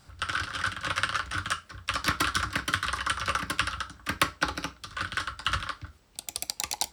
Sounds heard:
keyboard typing